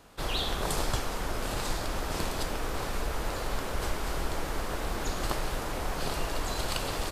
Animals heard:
Hermit Thrush, Red-eyed Vireo